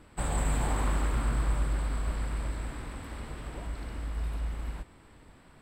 Here are a few minutes of traffic, recorded in Crieff, Scotland, standing in front of McNees, an independent deli and takeaway sandwich shop in the High Street. Shame, that one can´t record smells. Soundman OKM II and Sharp Minidisk MD-DR 470H.